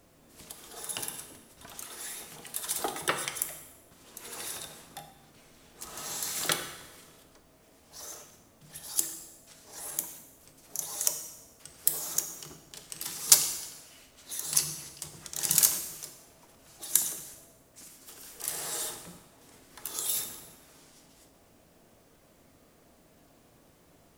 Cloths hangers sliding
Sliding cloths hangers in a closet
hangers, cloths, sliding, inside, closet